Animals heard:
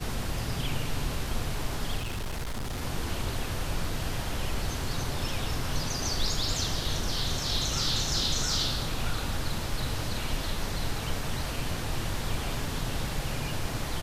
Chestnut-sided Warbler, Indigo Bunting, Ovenbird, Red-eyed Vireo